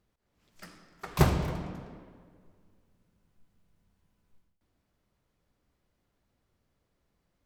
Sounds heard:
slam, door, domestic sounds and home sounds